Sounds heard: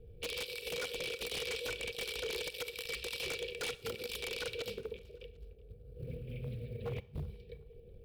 keyboard typing, wardrobe drawer open close